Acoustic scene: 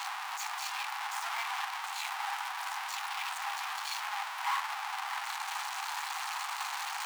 bus